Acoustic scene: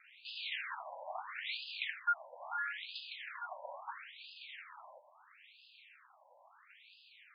elevator